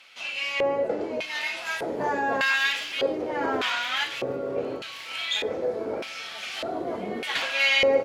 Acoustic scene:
crowded indoor